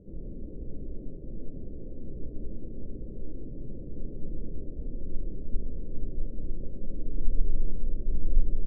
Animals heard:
Hawaii Amakihi